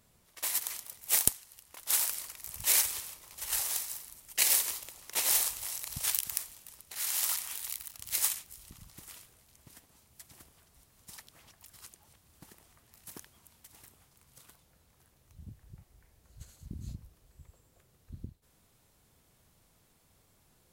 Walking through forest
Sounds of walking in the forest in Poland. Walking on the path, on the leaves (with some sticks breaking) and in some mud.
wood, footsteps, walk, mud